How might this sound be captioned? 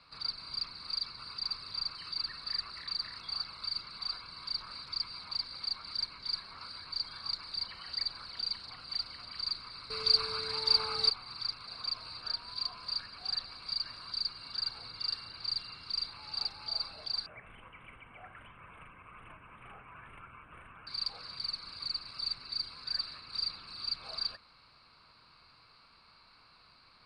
COUNTRY NIGHT CRICKETS
At a friend’s garden at night (23h12). Les Ravières (center of France) , 2018/5/26. Recorded with a Rode NT4, Sound Devices 302 and Olympus LS 100, flat, countryside mood with a lots of crickets (le « grillon bourbonnais »), frogs at the background and sometime an owl.
ambience, field-recording